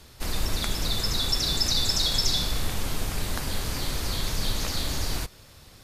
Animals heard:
Ovenbird